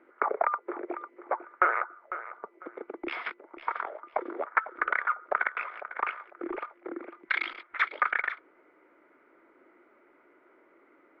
sounds with my mouth like an alien after the edition with Logic